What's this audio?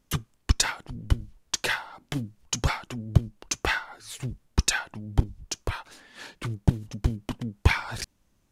Beat umka 4b 120bpm
beat, beatbox, bfj2, dare-19, loop